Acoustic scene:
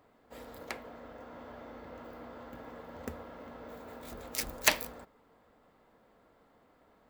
kitchen